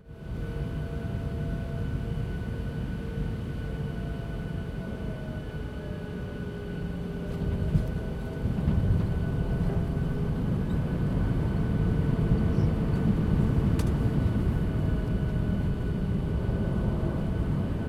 Commercial plane landing ambience